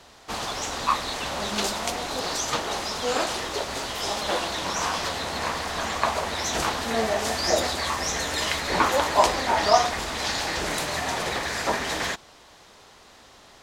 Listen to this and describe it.
Thailand rural village among bamboo huts nearby birds, occasional bg vehicle
birds, field-recording, rural, Thailand, village